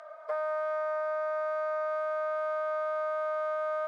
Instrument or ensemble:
bassoon